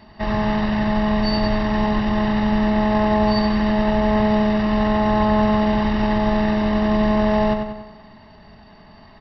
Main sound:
fan